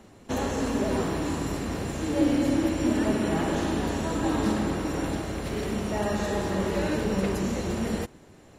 A field recording of Paris gare de l'est ("eastern-network station") on an afternoon. People passing-by, wandering around, heading for their train or exitin the station. A few departure/ arrival/ delay annoucements.
France, gare-de-l-est, hall, Paris, train-station